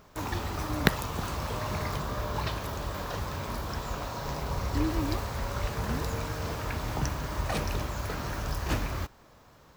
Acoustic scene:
park